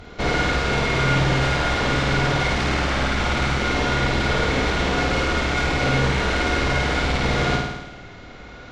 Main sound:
fan